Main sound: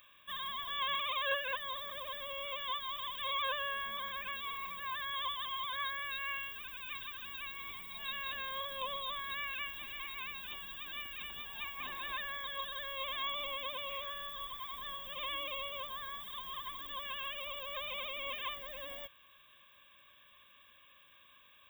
mosquito